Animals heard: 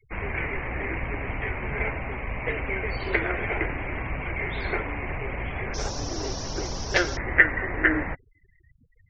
Gray Catbird